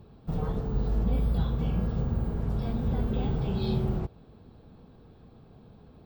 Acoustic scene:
bus